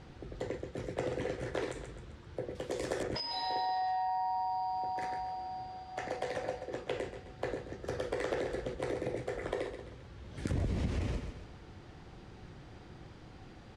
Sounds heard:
bell ringing, keyboard typing